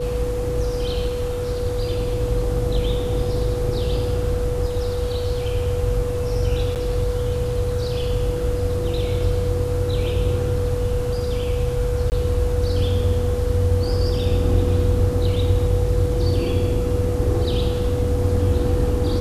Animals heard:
Red-eyed Vireo